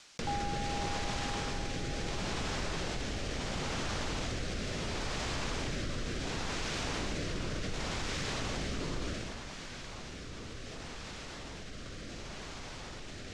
Crystal glass tapped with soft object